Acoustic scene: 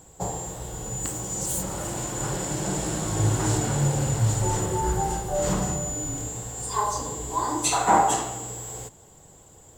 elevator